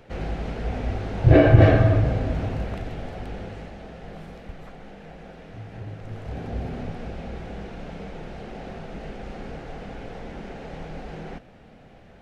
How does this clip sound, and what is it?
sewer loud thumps cars passing over tippy manhole cover recorded from another manhole1 mono
tippy, cover, sewer, manhole, loud, cars, over, passing